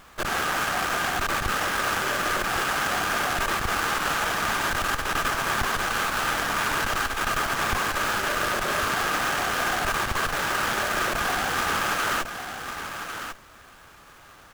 Scary Static Noise
a scary sound I made with a detuned distorted square
noise, slender, slender-man